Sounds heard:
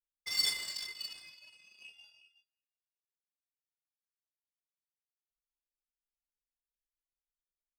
chime, bell